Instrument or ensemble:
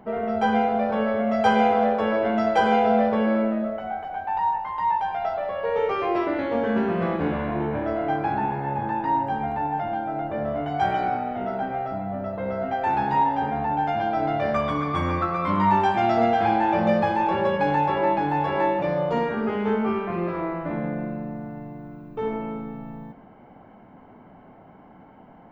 solo piano